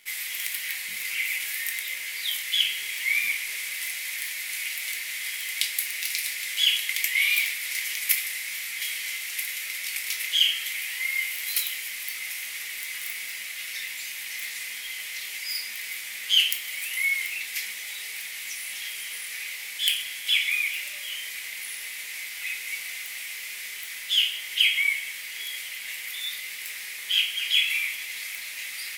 Jardim (garden)
Gravado nos jardins grande hotel de Araxá, MG. (Tauã grande hotel)
Gravado com celular Samsung Galaxy usando o App "Tape Machine Lite".
(Recorded with Samsung Galaxy using "Tape Machine" App for Android)
16 bit
Mono
262, agua, araxa, barreiro, flores, flowers, garden, grande-hotel, jardim, lagoa, nature, passaros, pond, taua-hotel, triangulo-mineiro